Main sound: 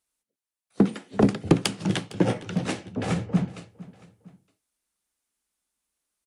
footsteps